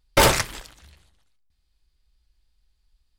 Trench Club 2
A WW1 Trench Club SFX, filled with gore. Created with Audacity.
Bloody, Club, Trench